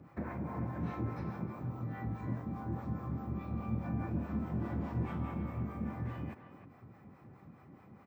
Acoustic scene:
elevator